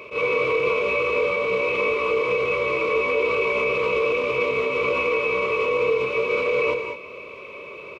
atmosphere noise 004
White noise processed with FIR-filter.
atmosphere, engine, film, horror, industrial, noise, sci-fi